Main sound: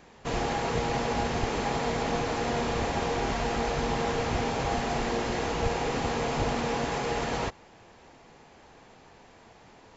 fan